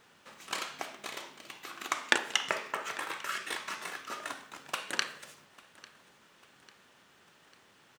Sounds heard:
scissors, domestic sounds and home sounds